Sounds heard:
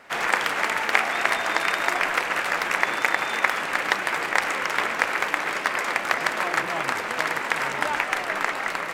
applause, human group actions